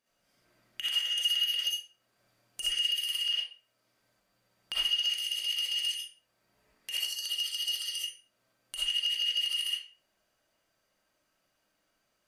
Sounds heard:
chink and clink, glass